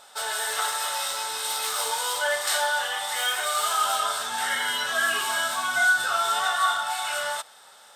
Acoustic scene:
crowded indoor